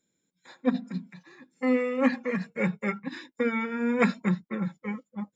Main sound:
sigh